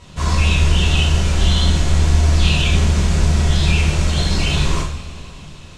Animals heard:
Downy Woodpecker, Red-eyed Vireo